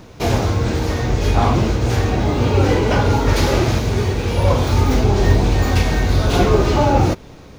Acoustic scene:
crowded indoor